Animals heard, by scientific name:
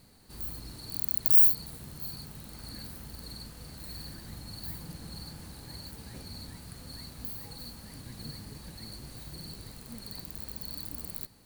Isophya speciosa